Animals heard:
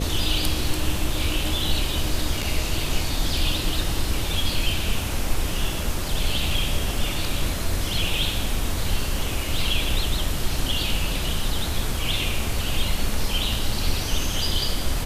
Black-throated Blue Warbler, Ovenbird, Red-eyed Vireo